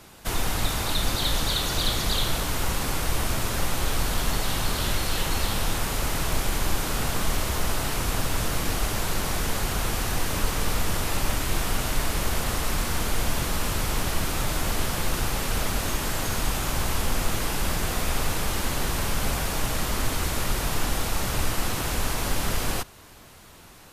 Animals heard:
Blackburnian Warbler, Ovenbird